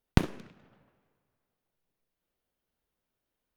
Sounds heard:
fireworks, explosion